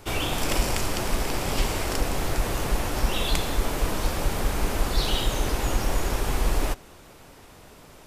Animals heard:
Blackburnian Warbler, Blue-headed Vireo